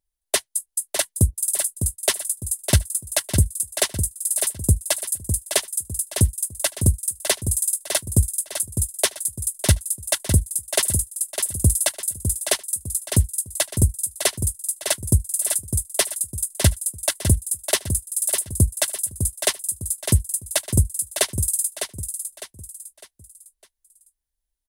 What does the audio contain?
Hip-Hop Drum Loop - 138bpm
Hip-hop drum loop at 138bpm
clap, drum, drum-loop, drums, hat, hip-hop, hip-hop-drums, loop, percussion, rap